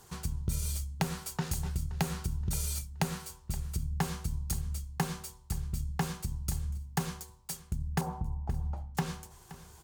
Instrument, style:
drum kit, rock